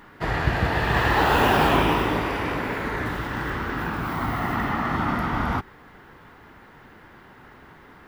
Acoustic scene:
street